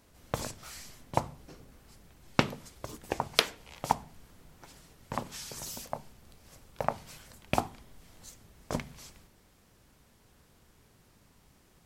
ceramic 12b squeakysportshoes shuffle tap threshold
Shuffling on ceramic tiles: squeaky sport shoes. Recorded with a ZOOM H2 in a bathroom of a house, normalized with Audacity.